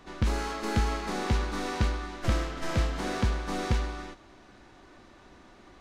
music game, title
Music created in Garage Band for games. Title music. (really bad tune, laugh if you want)